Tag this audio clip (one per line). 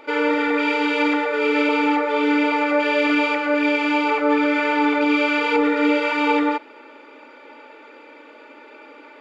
ambience
ambient
atmosphere
background
background-sound
cinematic
dark
deep
drama
dramatic
drone
film
hollywood
horror
mood
movie
music
pad
scary
sci-fi
sfx
soundeffect
soundscape
space
spooky
suspense
thiller
thrill
trailer